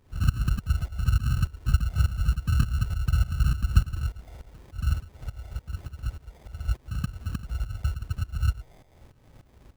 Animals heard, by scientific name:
Gryllus campestris